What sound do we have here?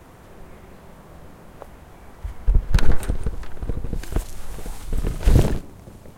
amb - cecebre 01
birds, forest, nature, woods